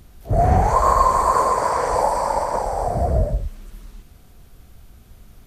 wind breeze swoosh air gust